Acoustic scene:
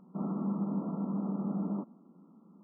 car